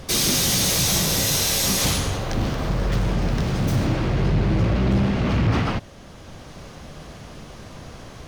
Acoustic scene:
bus